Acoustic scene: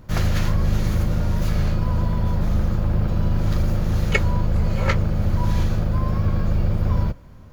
car